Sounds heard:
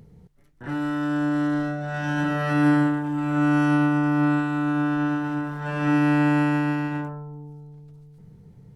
bowed string instrument, musical instrument, music